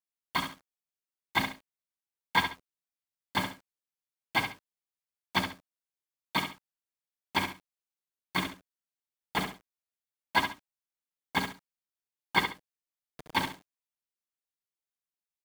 Contact mic recording of a clock.